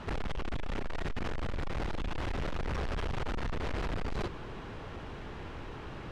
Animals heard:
Black-throated Blue Warbler, Red-eyed Vireo